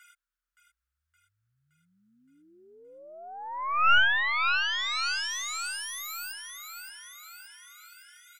Sine Waveform Sweep from 0 to 16 kHz. This was just an excuse to see the pretty colours in the waveform preview :) Made with Sytrus software synthesiser in FL Studio at 64X oversampling.